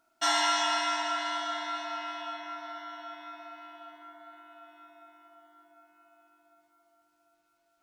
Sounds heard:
crash cymbal, cymbal, percussion, musical instrument, music